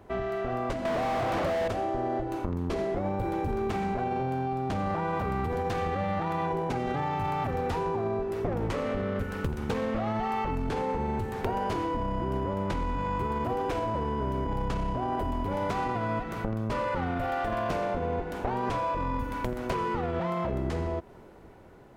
Output from an Analog Box circuit I built (a jambot): all sounds, instruments, controls, rhythms, etc., are performed by the native circuit itself. I did mix and perhaps do a bit of mastering in Cool Edit Pro afterward, but otherwise the FX are also done by the Analog Box circuit. This is actually a mix from 2 or 3 different variations starting with the same random seed. Toward the end, the version with the "vocoder" (emphasizing some formant frequencies chosen at random) wasn't quite that long so I faded it out, so you're left with a different sound there. This isn't perhaps long enough for some purposes, but I have the circuit handy and could generate whatever length anyone requires. Consider this a teaser. Sure, it's not quite what you might get out of a truly musical automaton like Band in a Box, but hey, this is a low-level circuit! I thought the overall sound of this was unusual enough to deserve a listen, so I posted just a piece of it.
synthetic, music